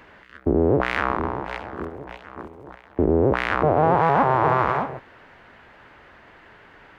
An All Around Tech Sound.
synth, dance